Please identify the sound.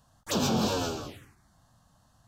Effects recorded from the field of the ZOOM H6 recorder,and microphone Oktava MK-012-01,and then processed.
abstract, cinematic, dark, futuristic, game, glitch, hit, metal, metalic, morph, moves, noise, opening, rise, Sci-fi, stinger, swoosh, transition, woosh